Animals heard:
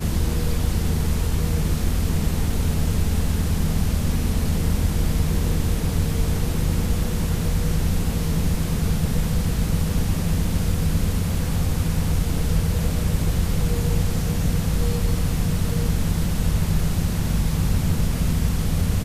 Black-throated Green Warbler, Mourning Dove